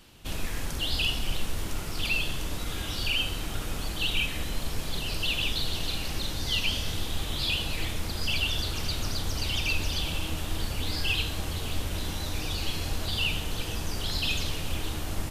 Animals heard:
Chestnut-sided Warbler, Ovenbird, Red-eyed Vireo